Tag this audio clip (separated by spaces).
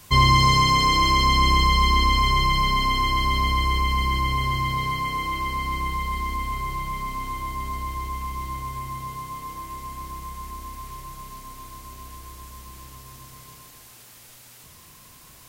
drama dramatic realization spooky suspense